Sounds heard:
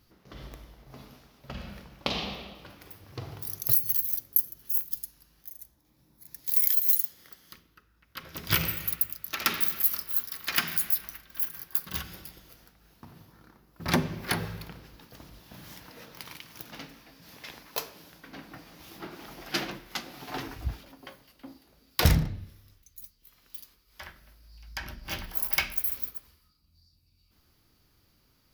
door open close, footsteps, keychain